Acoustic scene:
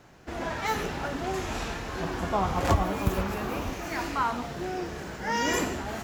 crowded indoor